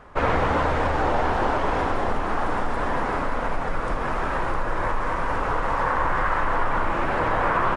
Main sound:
car